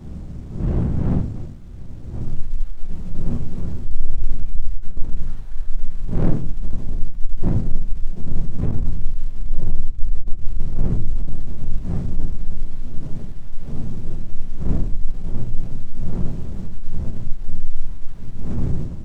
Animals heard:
Band-rumped Storm-Petrel